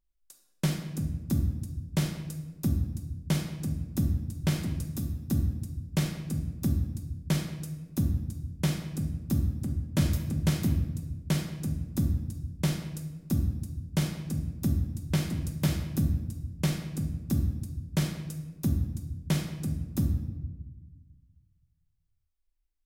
Drumloop - Basic & Variation (8 bars, 90 BPM)
Basic hiphop beat with some variations in even bars.
Made with HammerHead Rhythm Station.
drumloop, hip-hop, hiphop, long, phrasing, rap